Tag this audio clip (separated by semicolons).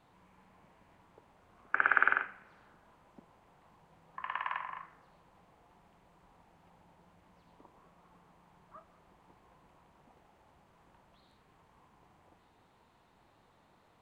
drum; drumming; woodpecker; xy